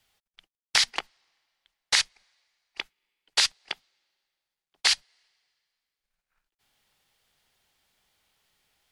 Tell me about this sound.
Aerosol Spray.R
The sound of an aerosol spray bottle being sprayed
sound-effect, Spray, Spritz